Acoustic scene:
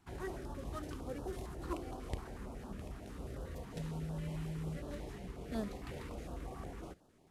subway station